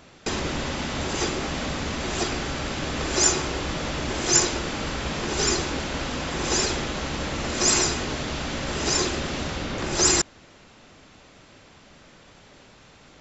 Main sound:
slide rail